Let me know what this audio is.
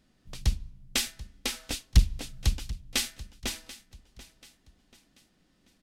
4/4 beat 120bpm
120bpm, 4, beat, drum, drum-loop, drums, loop, rhythm, rhythmic